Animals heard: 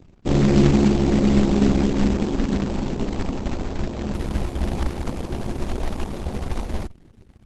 Ovenbird, Red-breasted Nuthatch